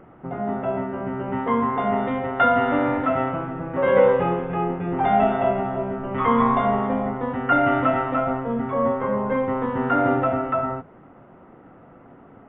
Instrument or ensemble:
solo piano